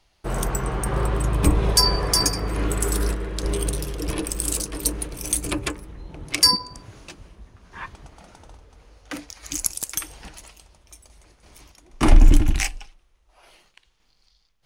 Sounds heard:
door open close, keychain